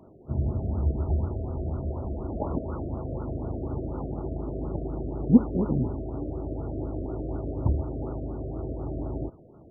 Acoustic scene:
car